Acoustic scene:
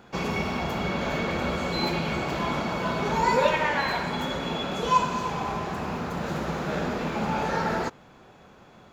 subway station